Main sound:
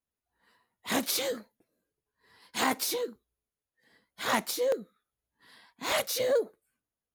sneeze